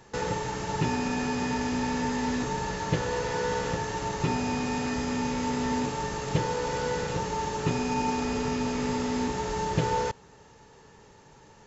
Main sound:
slide rail